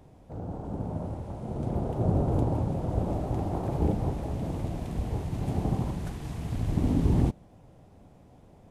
20160724 loud cloud
Decent thunder from near by lightning strike
clap, lightning, rain, storm, thunder, thunderstorm, weather